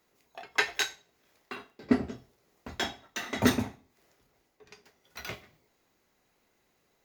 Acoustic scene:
kitchen